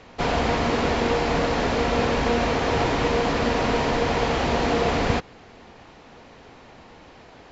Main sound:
fan